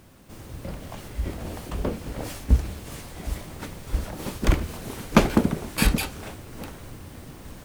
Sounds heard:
walk and footsteps